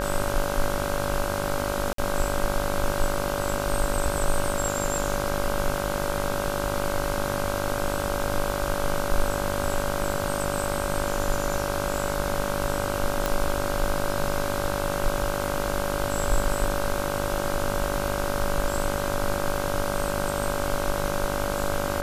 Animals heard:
Golden-crowned Kinglet